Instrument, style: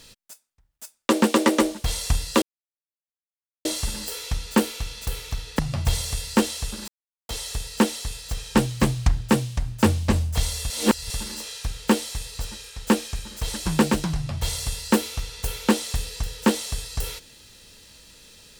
drum kit, rock